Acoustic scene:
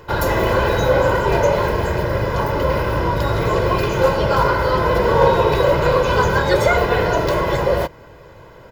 subway station